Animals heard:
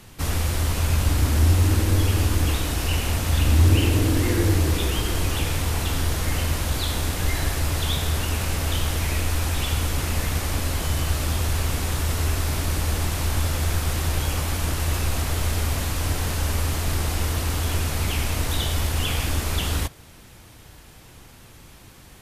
Black-headed Grosbeak